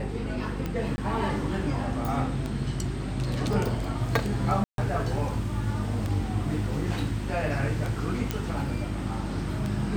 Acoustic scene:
restaurant